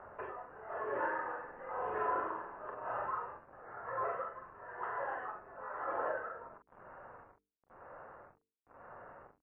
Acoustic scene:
crowded indoor